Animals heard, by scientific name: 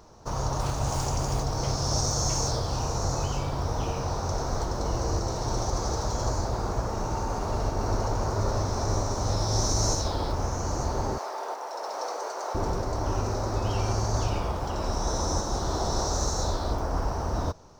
Magicicada cassini